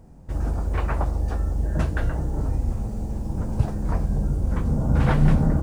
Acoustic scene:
bus